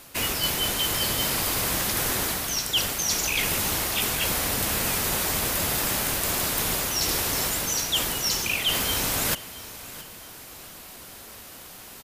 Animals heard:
Sulphur-breasted Bushshrike